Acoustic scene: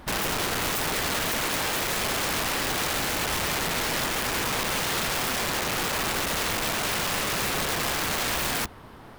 residential area